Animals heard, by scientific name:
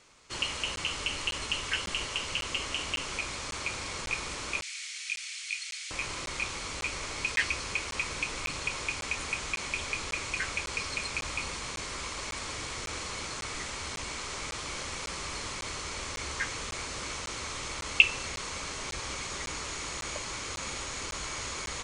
Sphaenorhynchus surdus